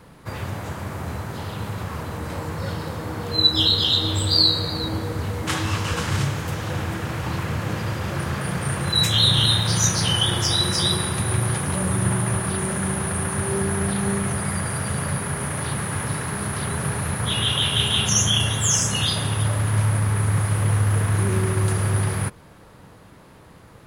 Recorded outside of my window using stereo set of microphones thru the fireface 400 interface. Done some editing. I hope You enjoy and use a lot !